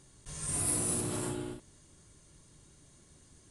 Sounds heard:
engine